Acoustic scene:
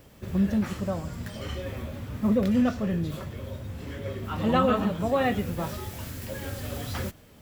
restaurant